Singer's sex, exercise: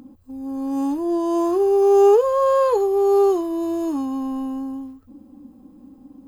female, arpeggios